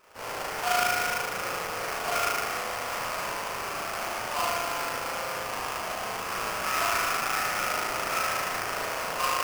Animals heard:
American Crow, Canada Goose, Red-winged Blackbird